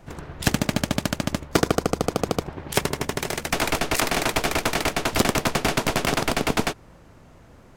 This is a file that uses multiple files from this website put into one. I wanted to make a semi realistic gunfight and found a few clips to use.
There is a lot of gunfire in the beginning. A quarter or halfway through the audio, the gunfire peters out to a few weapons and background noise firing with the occasional sniper fire.
explosion, mix, battle, war, gunfire, audacity